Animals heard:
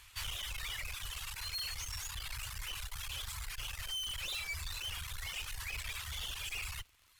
American Robin, Hermit Thrush, Hermit Warbler